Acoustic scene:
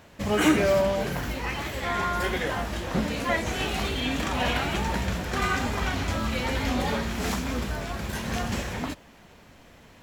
crowded indoor